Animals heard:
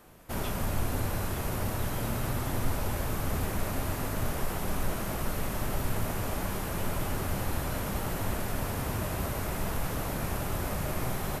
White-crowned Sparrow, unidentified bird